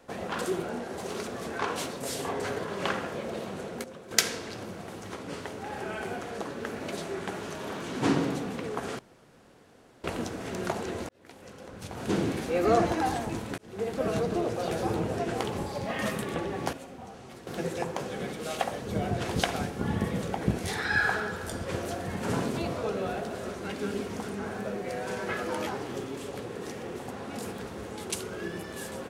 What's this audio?
It’s been a long time since Olympic games were hold in Barna, but at the stadium there’s still people coming and going. Tourists come and go, from here to there shooting photos with their cameras. We hear clearly people’s steps as they walk on a heavy floor. Their voices are clear, with different intonations and on different languages. There’s also some people working hitting on some metallic stuff… And, of course, all of it, colored with an open and veeeeeeeeeeeeeery wide reverb, typical from a modern arena like this one…